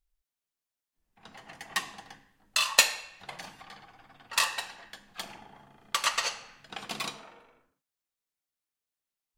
Sounds of plates. 5 of them. Strong noise.
Czech, Panska